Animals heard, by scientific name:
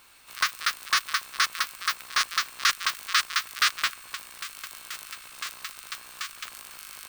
Poecilimon mytilenensis